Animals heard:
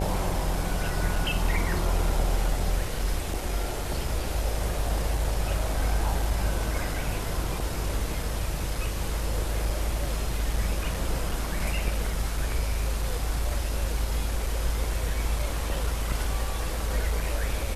Common Bulbul